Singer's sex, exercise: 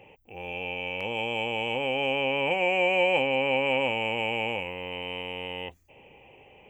male, arpeggios